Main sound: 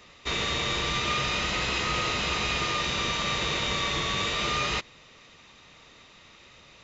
pump